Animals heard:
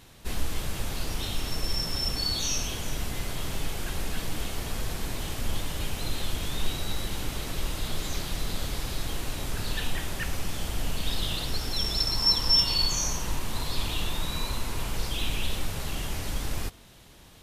American Robin, Black-throated Green Warbler, Common Yellowthroat, Eastern Wood pewee, Red-eyed Vireo